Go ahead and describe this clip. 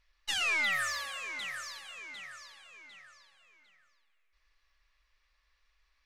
A resonant lazer sound with an echo
laser, electronic, weapon, sci-fi, sweep, zap, alien, energy, space-war, digital, resonant, lazer